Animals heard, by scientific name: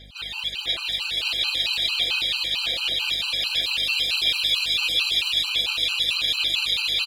Henicopsaltria eydouxii